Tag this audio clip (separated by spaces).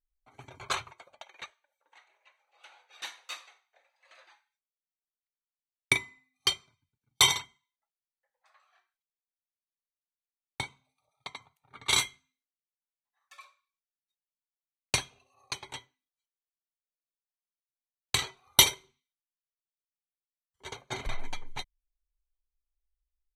dish dishes Foley onesoundperday2018